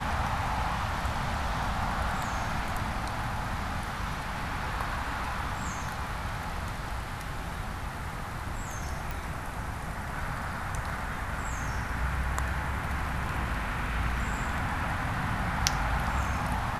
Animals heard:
Tufted Titmouse